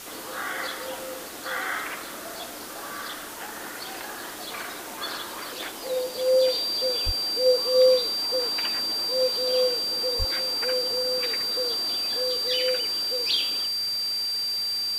Park Birds Streptopelia Decaocto and Different High Pitch Birds Mono
This ambient sound effect was recorded with high quality sound equipment and comes from a sound library called Summer Ambients which is pack of 92 audio files with a total length of 157 minutes.
nature, pond, pitch, atmosphere, single, birds, crane, atmo, ambience, summer, background-sound, water, swamp, cranes, seagulls, bird, bittern, high, soundscape, countryside, eurasian, ambient, reed, warbler, field, meadow, ambiance, background